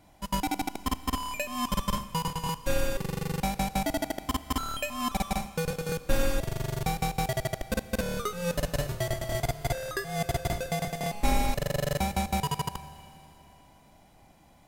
A quick glitch sound I made.